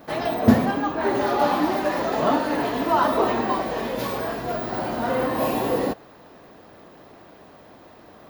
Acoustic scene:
cafe